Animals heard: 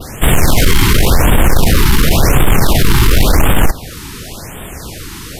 Blue Jay